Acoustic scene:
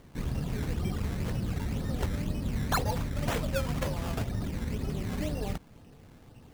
bus